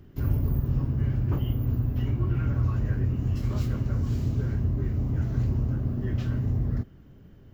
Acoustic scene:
bus